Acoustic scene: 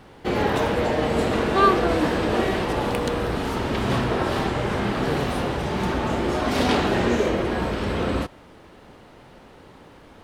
crowded indoor